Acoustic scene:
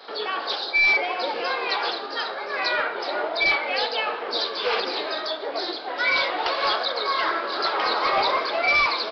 residential area